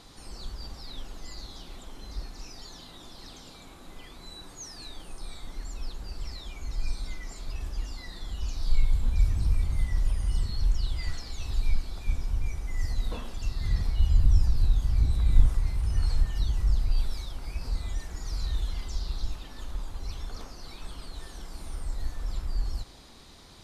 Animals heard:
Rufous-collared Sparrow, Yellow-backed Oriole